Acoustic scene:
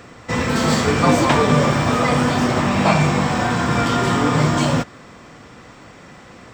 cafe